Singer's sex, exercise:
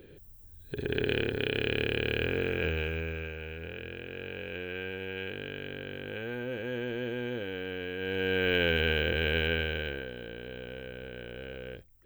male, arpeggios